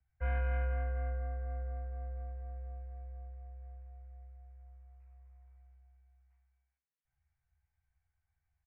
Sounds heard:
bell